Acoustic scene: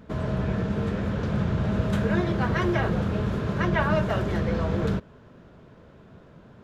subway